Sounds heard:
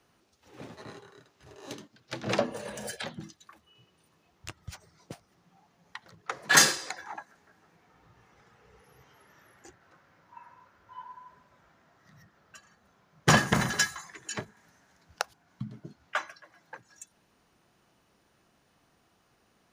footsteps, window open close